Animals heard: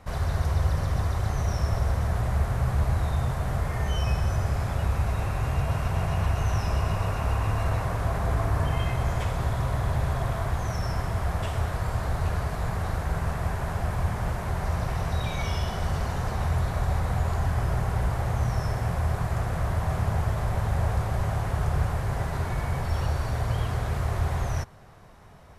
Northern Flicker, Wood Thrush, unidentified bird